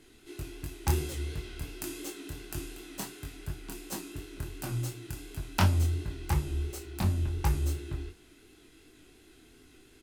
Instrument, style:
drum kit, latin